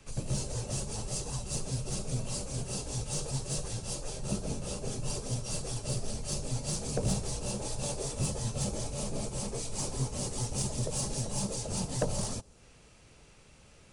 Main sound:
hammer